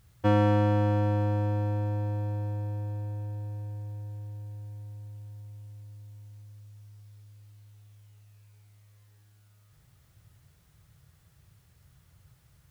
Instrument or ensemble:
fm piano